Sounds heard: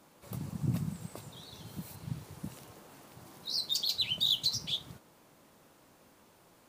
bird vocalization and bird call and bird song, bird, wild animals, animal